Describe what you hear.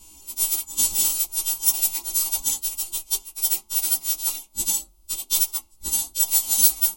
Typing on Typewriter
Recorded in quiet basement, on zoom h6